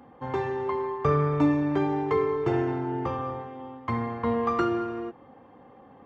Made with fl keys, layered piano notes, can be used as anything you want.
Anime, background, beautiful, drama, dramatic, film, increasing, movie, piano, Relaxing, sakura